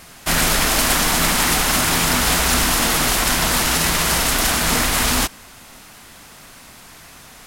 Heavy rain getting stronger under a roof
Recorded from a window of a farmhouse. You hear the heavy rain coming down in the garden, water dripping from the roof and the rain getting stronger. In the end there is a weird sound, maybe an airplane.
Recorded in Gasel, Switzerland.
raining, field-recording, drops, raindrops, atmosphere, dripping, ambiance, storm, ambient, soundscape, nature